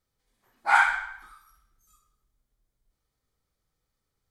bark yelp dog small int
bark, dog, int, small, yelp